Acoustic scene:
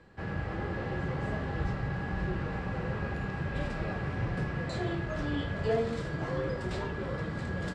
subway